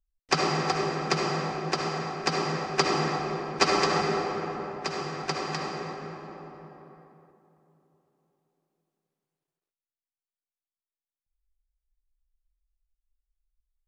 I took ted the trumpets switch and added an echo to make it sound like a fluorescent light turning off in a warehouse.
a sound requested by jcharney: "a sample of fluorescent lights shutting down... that crazy slamming noise of large numbers of them"
composited in VEGAS to sound like a lot of them being turned off.